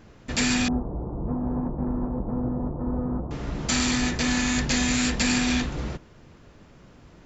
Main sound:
slide rail